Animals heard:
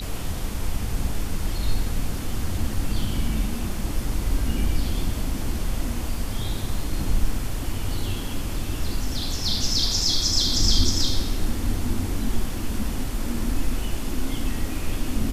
Blue-headed Vireo, Eastern Wood pewee, Hermit Thrush, Ovenbird